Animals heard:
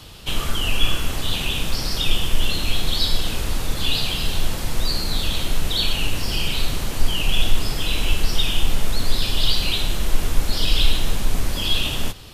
American Crow, Eastern Wood pewee, Red-eyed Vireo